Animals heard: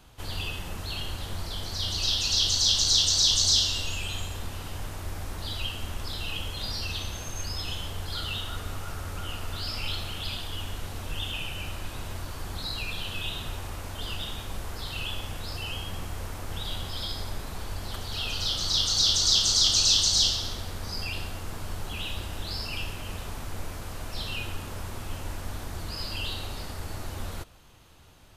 American Crow, Black-and-white Warbler, Black-throated Green Warbler, Eastern Wood pewee, Ovenbird, Red-eyed Vireo, Scarlet Tanager